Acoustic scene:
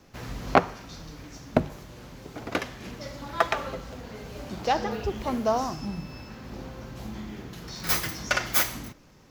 restaurant